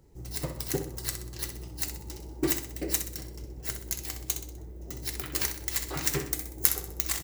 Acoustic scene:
kitchen